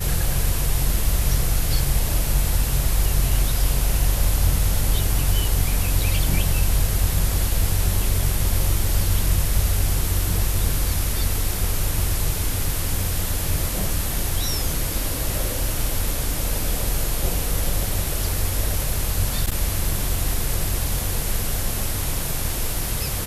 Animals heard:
Erckel's Francolin, Hawaiian Hawk, Red-billed Leiothrix